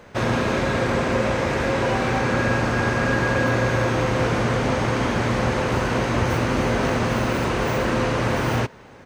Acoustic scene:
subway station